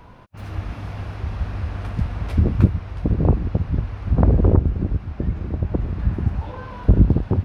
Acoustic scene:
residential area